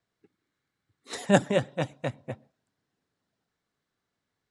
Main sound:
laughter